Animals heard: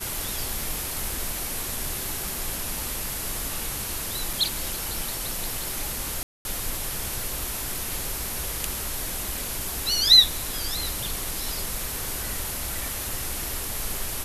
Hawaii Amakihi